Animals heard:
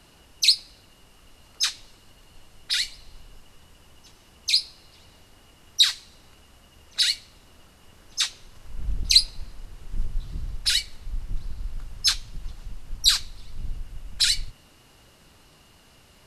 Black-headed Saltator